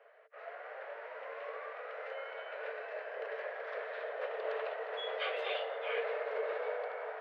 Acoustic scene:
bus